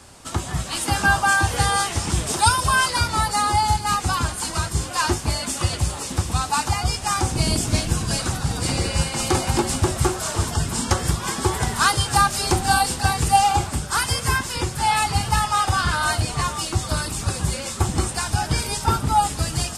Mauritius Beach Party #2
Children, Field-recording